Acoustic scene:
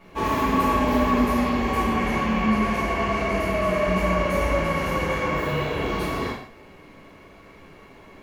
subway station